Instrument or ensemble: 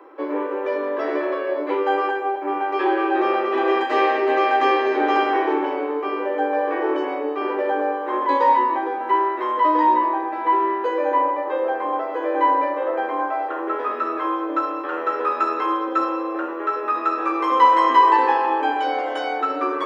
solo piano